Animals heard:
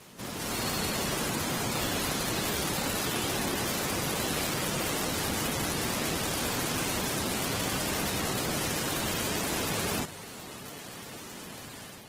Black-throated Green Warbler